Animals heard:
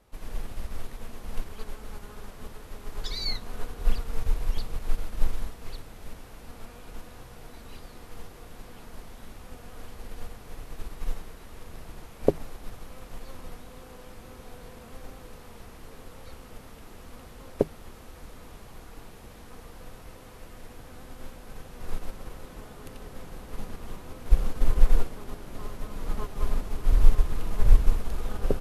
Hawaii Amakihi, House Finch